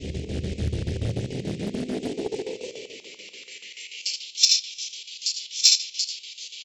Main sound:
valve